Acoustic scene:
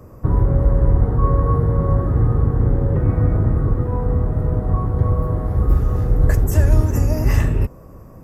car